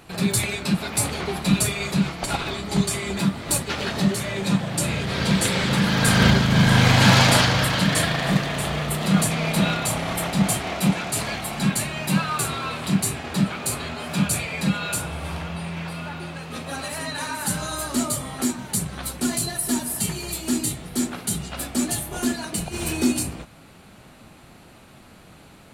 Feild record of gathered people around a popular market located in La Balanza, Lima, Perú. Recorder with a NTG-2 Rode Microphone along with a TASCAM DR 100 Mkii